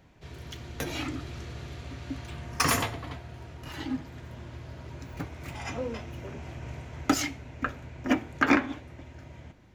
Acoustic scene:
kitchen